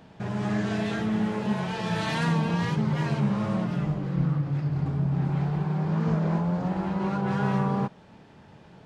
Raceway Cars Racing 2 - Great drive-bys
raceway, engines, driving, engine, rev, racing, cars, revving, speedway, drive, motor